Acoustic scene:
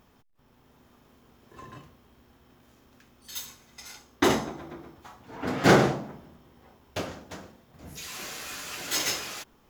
kitchen